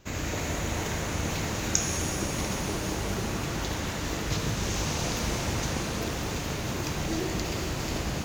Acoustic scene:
street